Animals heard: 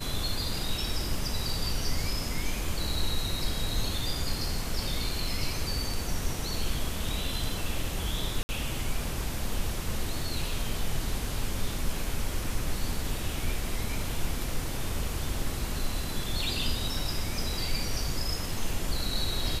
Eastern Wood pewee, Red-eyed Vireo, Scarlet Tanager, Tufted Titmouse, Winter Wren